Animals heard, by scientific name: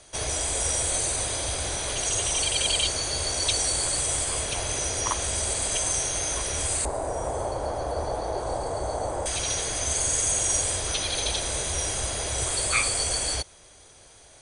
Boana albomarginata, Phyllomedusa distincta, Scinax rizibilis